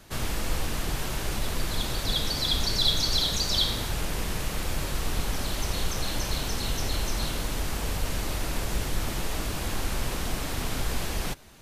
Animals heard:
Ovenbird